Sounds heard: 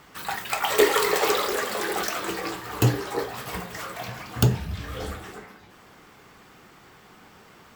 light switch, toilet flushing